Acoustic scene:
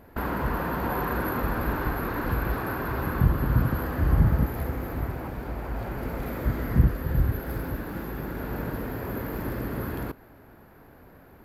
street